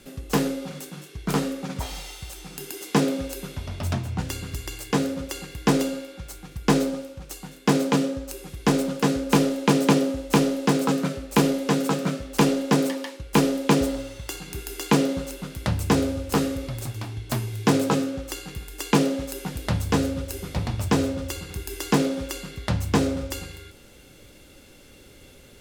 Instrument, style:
drum kit, latin